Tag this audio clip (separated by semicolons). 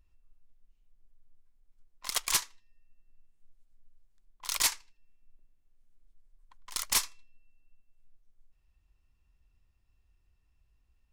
reload; shot; gun